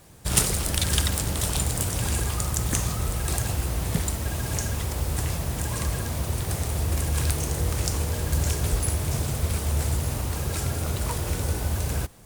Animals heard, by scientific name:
Oecanthus fultoni